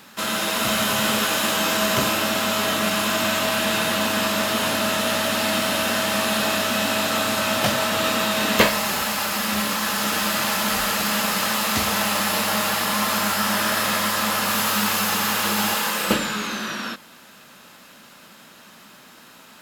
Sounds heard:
vacuum cleaner